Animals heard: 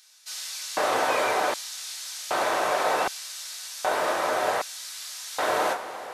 unidentified bird